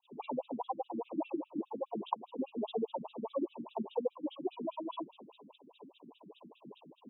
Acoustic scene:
crowded indoor